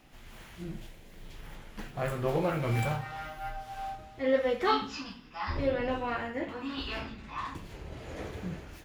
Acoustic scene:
elevator